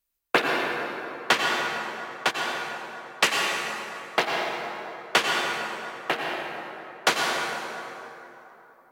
Electronic clap loop at 125 beats per minute. Each clap in the patterns is slightly different.
loop, clap, electronic